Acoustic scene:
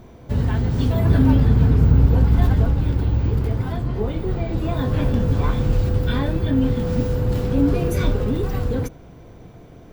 bus